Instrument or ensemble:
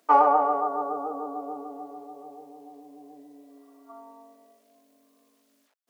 dan tranh